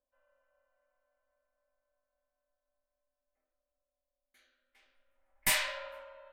Loud metallic TING - Hitting metal barrel with prick punch
barrel-hit, metallic, ting-sound